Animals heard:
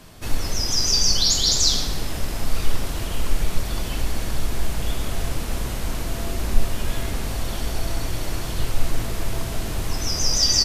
Black-throated Green Warbler, Chestnut-sided Warbler, Dark-eyed Junco, Red-eyed Vireo